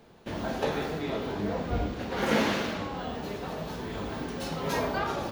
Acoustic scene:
cafe